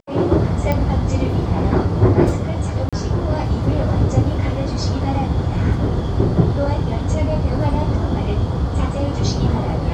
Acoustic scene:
subway